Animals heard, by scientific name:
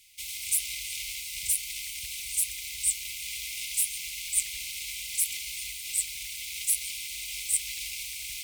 Eupholidoptera schmidti